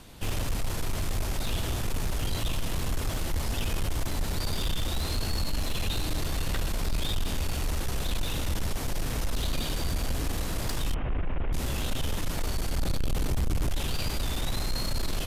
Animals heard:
Black-throated Green Warbler, Eastern Wood pewee, Red-eyed Vireo, Winter Wren